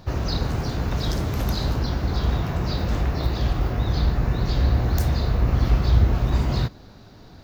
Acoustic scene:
park